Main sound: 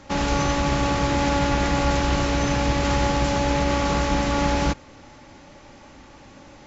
fan